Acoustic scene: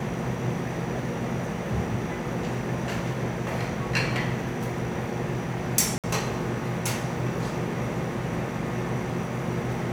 cafe